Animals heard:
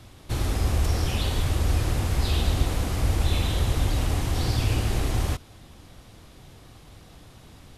Red-eyed Vireo